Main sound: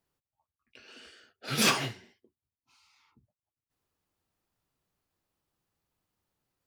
sneeze